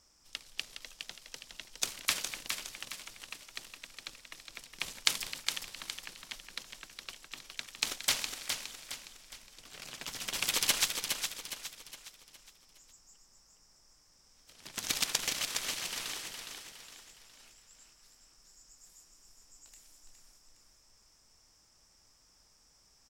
Tree, leaves, shaking, rhythms, hitting, drumming, field, summer day, NOTL, 10
Various sounds from tree branches (2010). Sony M10.
branches, leaves